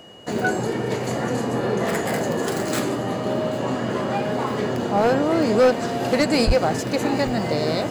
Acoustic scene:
crowded indoor